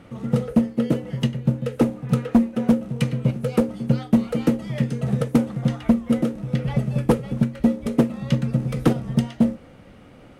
Garifuna Drummers 3
Garifuna Drumming 3, Placencia, Belize
hungu-hungu, Chumba, field-recording, Punta, African, Paranda, Cross-rhythm, Segunda, sisera, loop, Caribbean, drumming, beat, indigenous, tribal, conga, primero, drum, polyrhythm, rhythm, trance, music, Belize, djembe, Garifuna, rhythmic, drums, dance, syncopation, percussion